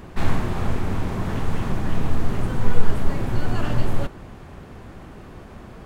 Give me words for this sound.
bike race 03
Before the start of the mens race, the racers pass by as they warm up. Some traffic in the background as well as some talking by the cyclists.
Recorded with a pair of AT4021 mics into a modified Marantz PMD661.
bicycle, bike, cycle, fast, gears, race, stereo, whoosh